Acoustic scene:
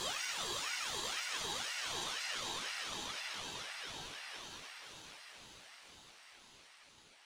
kitchen